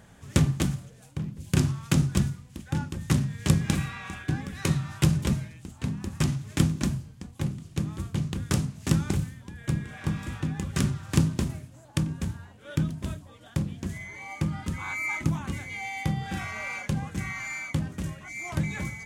Little snippet of a dance performed for tourists in Swaziland. Annoying whistle, but there's a small portion further in where it shuts up for a bit.